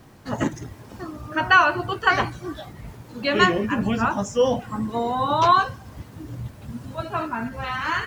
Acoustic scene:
residential area